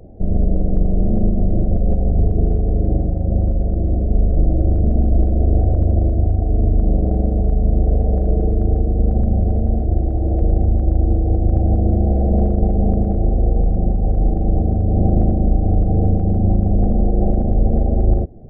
warpdrive-long
The result of a preset made a long time ago in Logic Pro's Sculpture PM Synth. This pack contains a few varied samples of the preset.
build, cruiser, drive, gun, hyper, laser, long, pitch, sci-fi, ship, space, spaceship, star, synth, warp